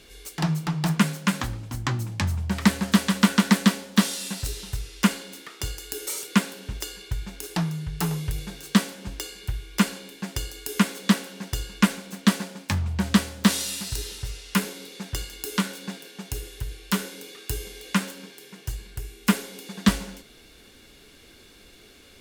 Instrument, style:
drum kit, latin